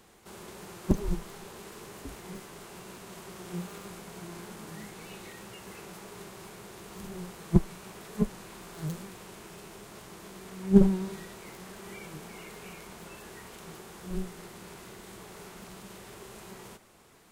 Bee Hive 1
Domestic Bee Hive recorded with 2 Rode NT-5 microphones.
ambience, animals, bee, field-recording, flying, hive, insects, nature, swarm